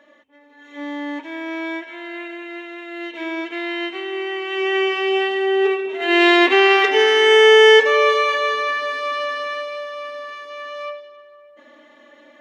A sad violin lick
acoustic, sad, violin